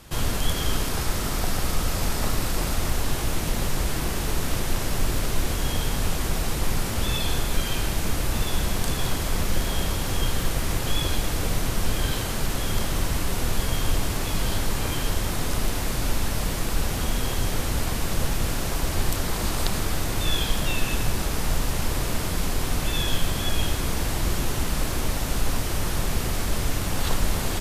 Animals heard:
Blue Jay